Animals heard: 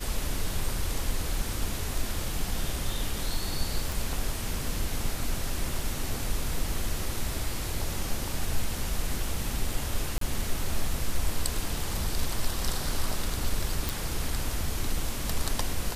Black-throated Blue Warbler